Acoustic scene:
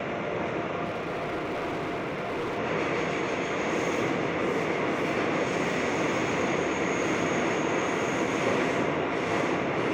subway